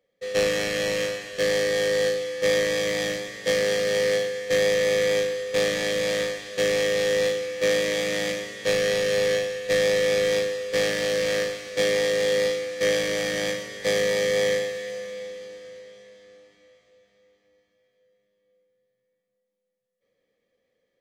Buzzer Alarm 1
A klaxon alarm.
Made in FL Studio.
Hunting trolls since 2016!
BTC: 36C8sWgTMU9x1HA4kFxYouK4uST7C2seBB
BAT: 0x45FC0Bb9Ca1a2DA39b127745924B961E831de2b1
LBC: bZ82217mTcDtXZm7SF7QsnSVWG9L87vo23
alarm, alert, buzzer, emergency, klaxon, military, warning